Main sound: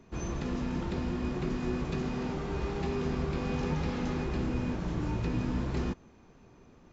slide rail